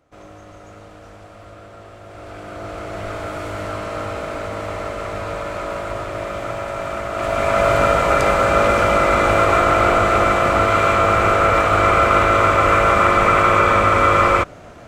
Ambience by the River
Recorded using Zoom H6 XY configured microphones with 120-degree wideness on both mics with a camera stand holding it and it was slightly lowered down to record the water clearer.
It was on Monday evening, less wind and not too many people exercising in the park. The park is near to a road, and the river of Brunei. This recording aims to record the water boat, the water splashes on the stairs which were created by the waves and the overall sound that could hear in the park like running, walking, chatting, traffic and etc.
ambient, chatting, engine, field-recording, jogging, park, river, running, splash, talking, traffic, walking, water, waterboat, waves